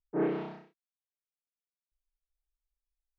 A sound of something being teleported
retro, soundeffect, videogame